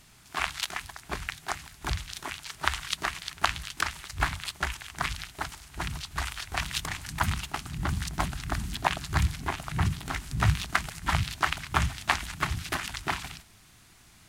Walk on gravel, grass, wet grass and more. Short runs and start/stops as well.